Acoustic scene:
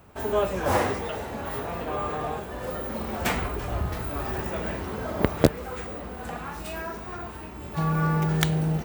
cafe